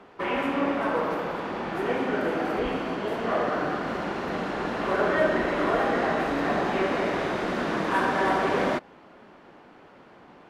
megafonia message while a train is arriving at the subway station.